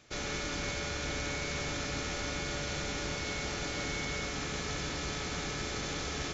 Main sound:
pump